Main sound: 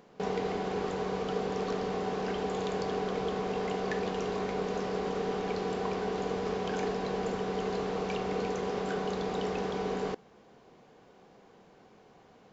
pump